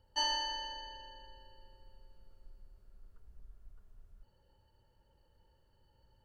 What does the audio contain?
Toy records#03-D3-03
Complete Toy Piano samples. File name gives info: Toy records#02(<-number for filing)-C3(<-place on notes)-01(<-velocity 1-3...sometimes 4).
studio, instrument, instruments, sample, toy, toypiano, toys